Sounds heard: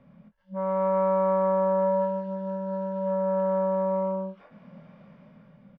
wind instrument and woodwind instrument, musical instrument, music